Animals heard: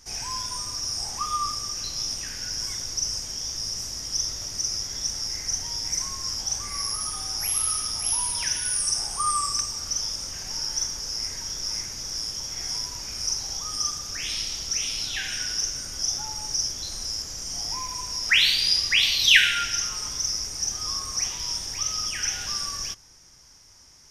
Black-faced Antthrush, Gray Antbird, Screaming Piha, Thrush-like Wren